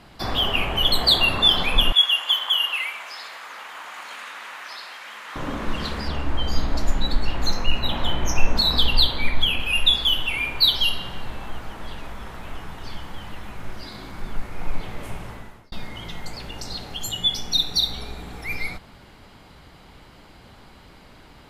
Birdsong at Dawn, Lucca
Dawn birdsong recorded in Lucca, Italy, June 2016, 5 am from a fourth floor window in the suburb os Sant'Anna. Loud soloist of unidentified species, possibly Eurasian blackcap (Sylvia atricapilla) on nearby treetop. Other birdsong and traffic sounds in background. Recorded with Zoom H4n's built-in stereo mic.
traffic, birds, city, field-recording, morning